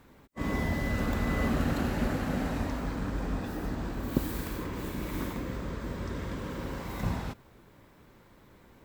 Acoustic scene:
street